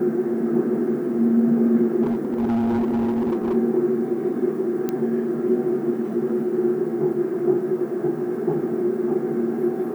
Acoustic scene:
subway